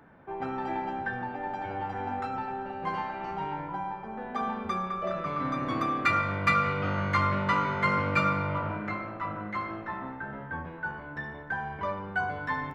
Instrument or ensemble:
solo piano